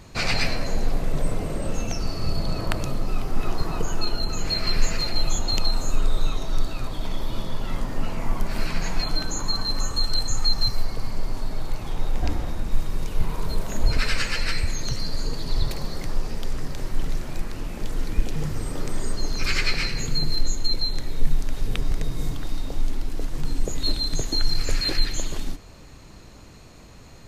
The Birds Of London
Morning after night rain 15 April 2016 near Northfields tube station.
Early birds of all kinds: singing birds, flying airplane (from Heathrow), people walking to the job, first cars. Apogee MiC and iPhone, mono.
It’s my first soundscape, please help to define bird species on this record.
Thanks